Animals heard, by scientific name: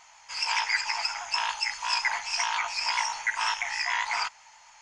Dendropsophus minutus, Dendropsophus nanus, Physalaemus nattereri, Pithecopus azureus, Scinax fuscovarius